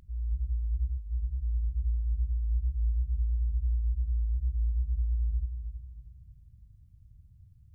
system 100 drones 2
A series of drone sounds created using a Roland System 100 modular synth. Lots of deep roaring bass.
bass-drone, modular-synth